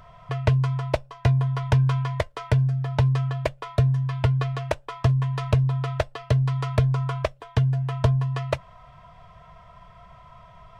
Rpeople Percussion4
Hand Percussion 4
rhythms, hand-percussion